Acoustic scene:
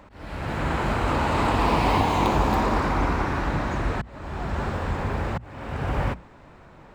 street